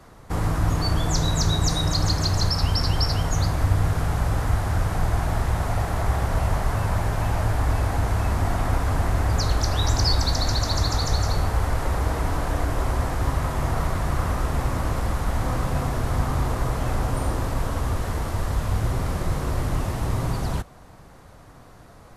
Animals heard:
American Goldfinch